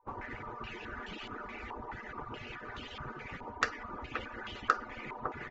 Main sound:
valve